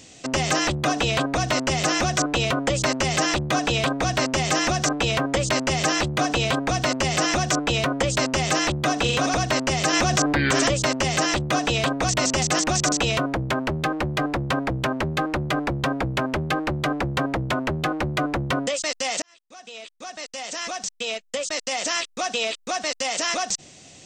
Tribute to Weasel Buster Tribe (kickbass without kick music with a sliced voice)